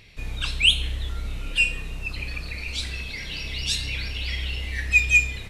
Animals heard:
Hawaii Amakihi, Iiwi, Red-billed Leiothrix